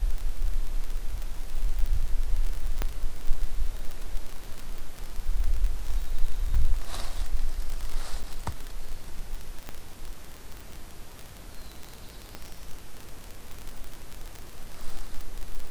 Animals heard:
Black-throated Blue Warbler